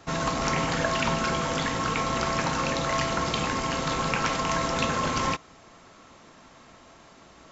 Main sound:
pump